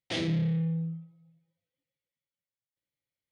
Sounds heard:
guitar, plucked string instrument, musical instrument, music